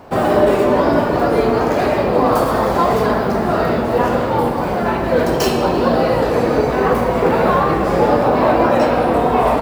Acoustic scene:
cafe